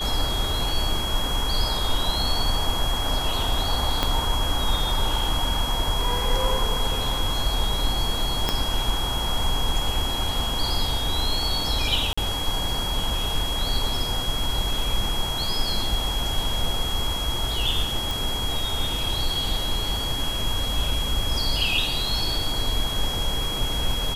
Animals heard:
Black-capped Chickadee, Black-throated Green Warbler, Eastern Phoebe, Eastern Wood pewee, Red-eyed Vireo